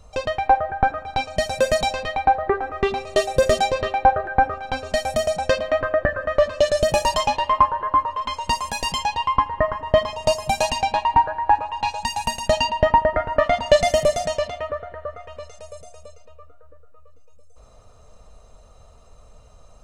peace man c 135
soft melodic trance loop
arp, loop